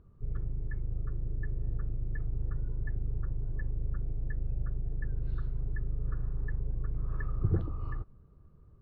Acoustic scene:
car